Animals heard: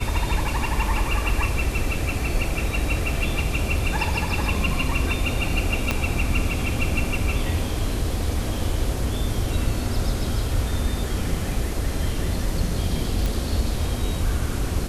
Northern Flicker